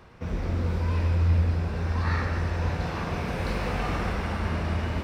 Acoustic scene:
residential area